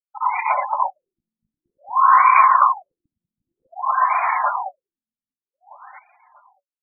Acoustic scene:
restroom